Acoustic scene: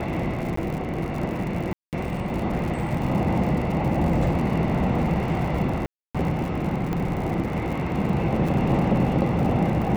subway